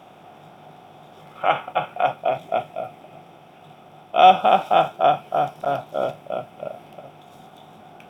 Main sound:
laughter